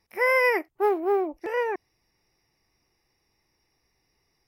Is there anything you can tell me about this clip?
A 3 grunt loop of female sounding gibberish.
The individual grunts are available too so you can create your own loops.